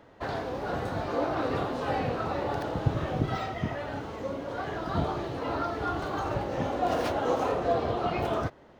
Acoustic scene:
subway station